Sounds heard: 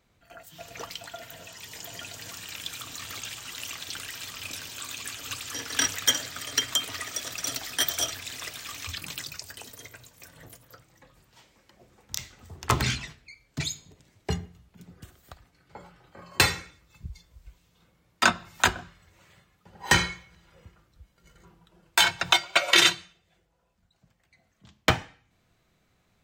cutlery dishes, running water, wardrobe drawer open close